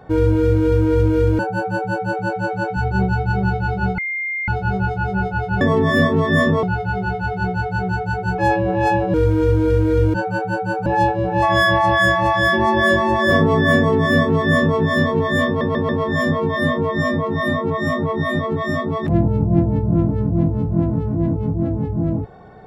Prophet '08 Morphagene reel
A selection of custom made pads from my Prophet '08, spliced into a reel for the wonderful Make Noise Soundhack Morphagene.